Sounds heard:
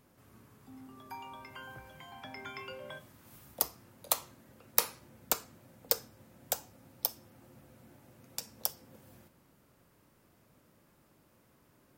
light switch, phone ringing